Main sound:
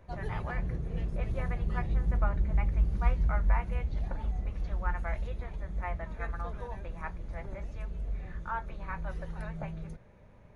airplane